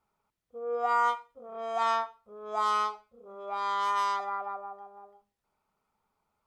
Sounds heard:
brass instrument, musical instrument, music